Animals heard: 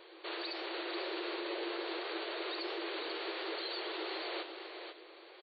Hawaii Amakihi